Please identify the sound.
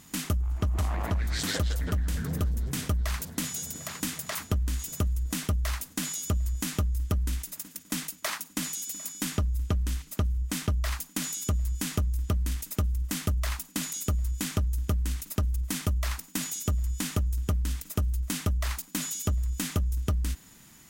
185 Drum n Bass
Layered Drumsounds and Tonal. Build with Polyplex (Reaktor) Shaped and Compressed
Created in Music Studio
Bass, Dnb, Drum, Drums, Loop, n